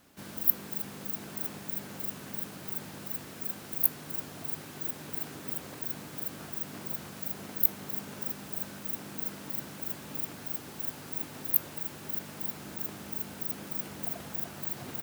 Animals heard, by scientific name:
Metrioptera brachyptera